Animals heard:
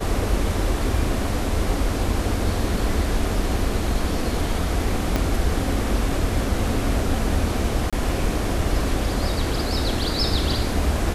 Common Yellowthroat